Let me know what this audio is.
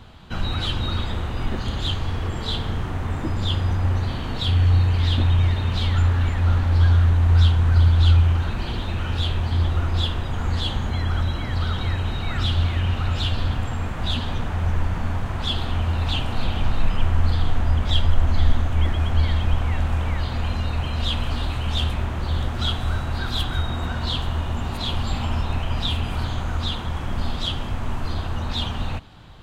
Quiet neighborhood stereo ambi with occasional bird chirp and several wind ruffles.